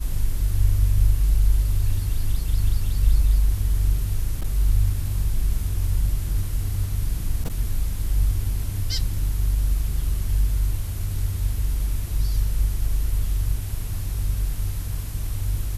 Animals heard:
Hawaii Amakihi